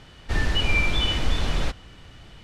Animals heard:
Hermit Thrush